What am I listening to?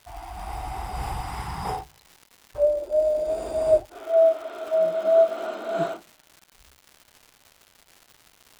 Some blowing sounds created by my own mouth. Recorden on Blue Yeti.